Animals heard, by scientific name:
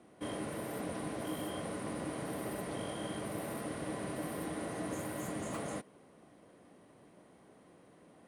Platycleis grisea